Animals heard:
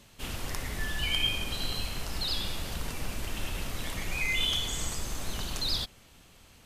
Blue-headed Vireo, Wood Thrush